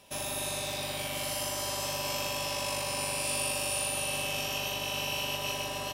Honing Pocketknife
A stereo recording of honing a very blunt stainless steel knife on a modified bench grinder with a honing wheel at one end and a cloth buffer/polisher at the other.The buffing wheel is slightly off balance (as is their nature) and is audible as such.
honing, machine, motor, machinery, polish, polishing, buffer, sharpening, stereo, buffing, blade, knife, xy